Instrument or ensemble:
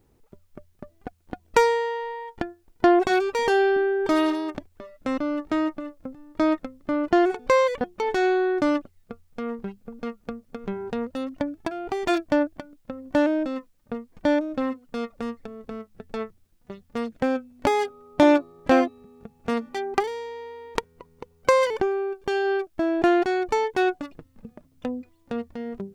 acoustic guitar